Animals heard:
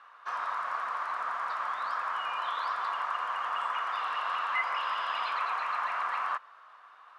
Northern Cardinal